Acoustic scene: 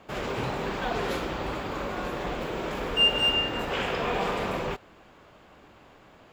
subway station